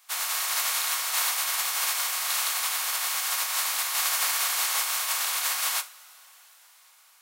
the sound of me switching on my MOTU traveler mkIII audio interface; the first click is switching on, the second is the sound of the unit activating.
audio-interface, click, electronics, field-recording, soundcard, switch